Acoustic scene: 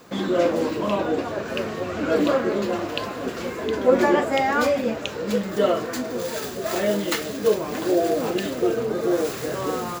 park